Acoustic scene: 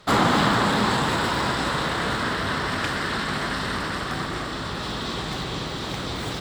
street